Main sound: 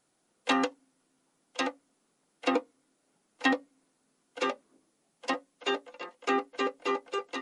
violin